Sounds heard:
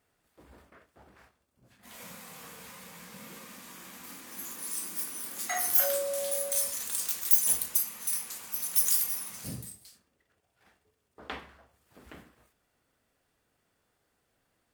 bell ringing, footsteps, keychain, running water